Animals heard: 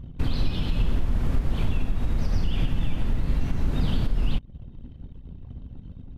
Red-eyed Vireo